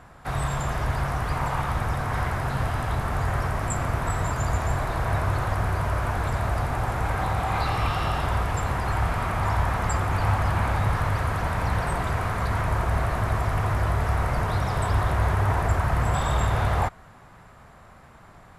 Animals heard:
Red-winged Blackbird, Tufted Titmouse